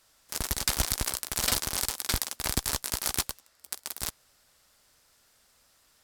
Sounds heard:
fireworks, explosion